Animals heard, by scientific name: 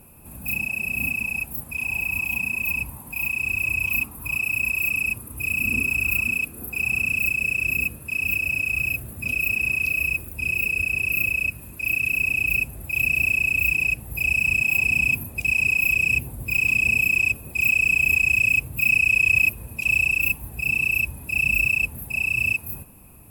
Oecanthus pellucens